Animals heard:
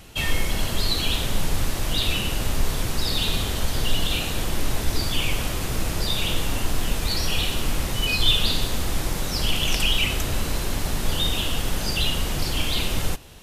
Red-eyed Vireo, Wood Thrush